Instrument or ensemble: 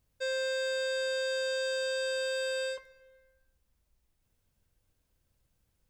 accordion